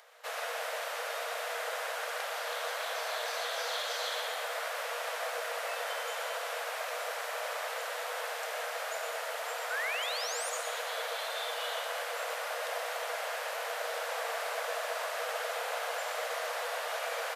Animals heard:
Black-capped Chickadee, Hermit Thrush, Ovenbird